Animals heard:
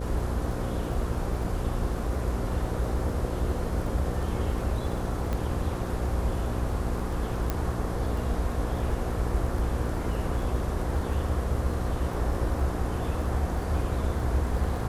unidentified bird